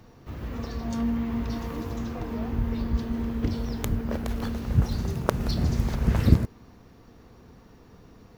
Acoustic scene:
park